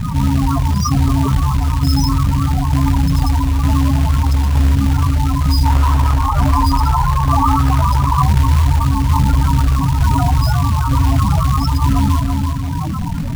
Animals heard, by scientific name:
Neotibicen robinsonianus